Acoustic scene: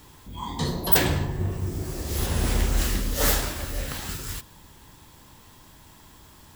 elevator